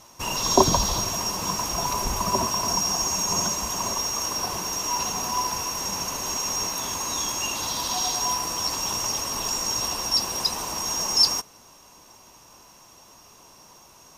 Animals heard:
Cinnamon-chested Bee-eater